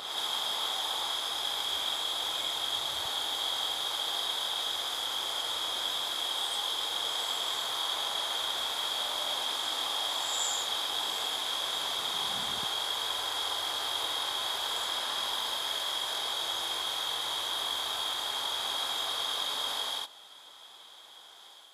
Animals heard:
Cedar Waxwing